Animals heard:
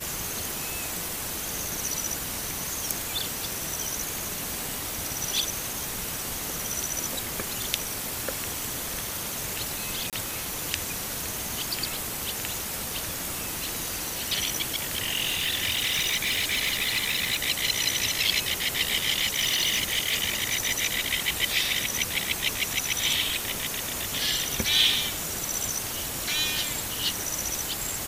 African Jacana